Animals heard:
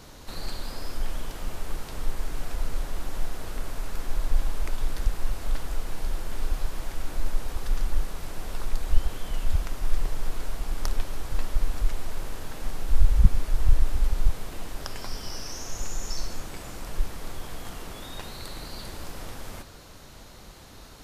Black-throated Blue Warbler, Blackburnian Warbler, Northern Parula, Olive-sided Flycatcher